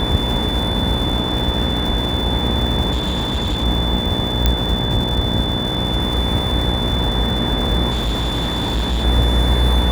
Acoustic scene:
street